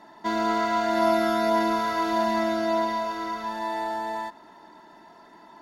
DEUS-EX-MACHINA-2-Tanya v
random, dream, surrealistic, cosmic, electronic, supernal, divine, public, ambient, domain